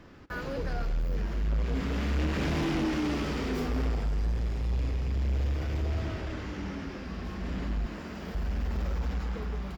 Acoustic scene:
street